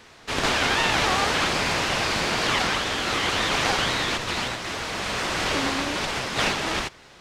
Electro-magnetic interference from the Colorino Talking Color Identifier and Light Probe when held near the internal Ferrite antenna on the back right of a 13-year-old boombox near the bottom of the AM broadcast band, from 530 to 580 khz. You first hear the device inactive being brought near the radio. This gives a low buzz of stacato clicks. At about 00:23 the light probe button is briefly pushed, you hear a quick boop of the light probe with low light level combined with the beginning of the white noise of the device active. If you put your ear near it after you use it, you will hear a slight hiss from the audio amplifier carrier idling for about a minute after last use. On the AM radio this translates to white noise. At 00:26 there is a double click and a distorted voice says black. The voice is being picked up by the AM radio. 10 seconds of white noise and I press the color button again and it says black. I put something else over the color sensor and it says a few more things.